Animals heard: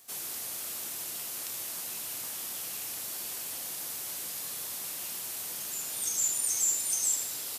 Blackburnian Warbler, Red-eyed Vireo